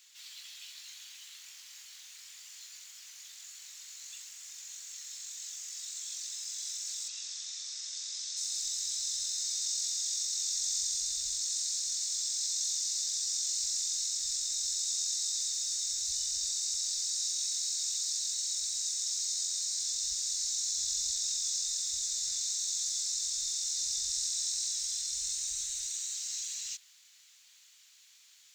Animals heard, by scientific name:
Neotibicen lyricen